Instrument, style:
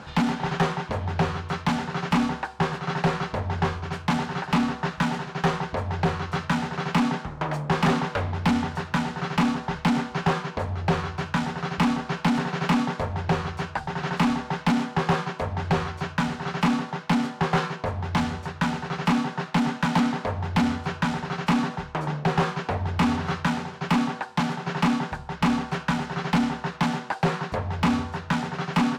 drum kit, neworleans